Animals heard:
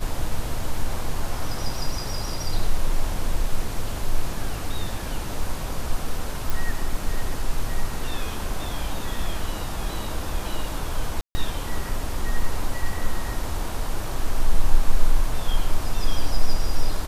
Blue Jay, Yellow-rumped Warbler